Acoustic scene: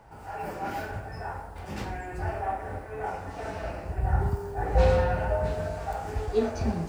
elevator